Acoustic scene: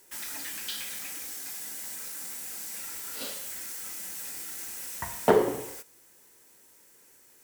restroom